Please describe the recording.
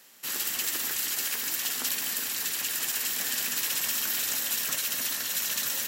Sink - running water.